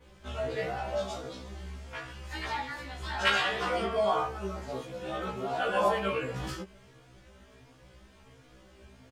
Interior Bar 2
Ambience inside a Spanish Bar